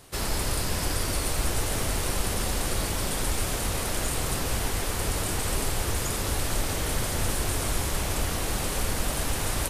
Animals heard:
Orange-crowned Warbler